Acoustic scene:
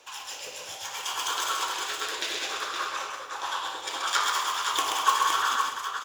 restroom